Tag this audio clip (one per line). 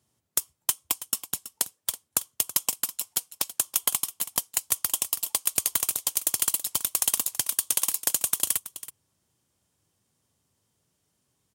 clack
clacker
fans
football
percussion
ratchet
soccer
sport
toy